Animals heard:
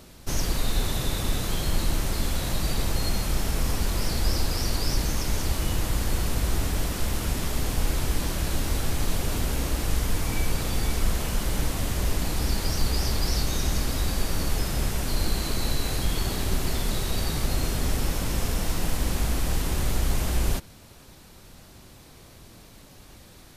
Black-throated Green Warbler, Hermit Thrush, Northern Parula, Winter Wren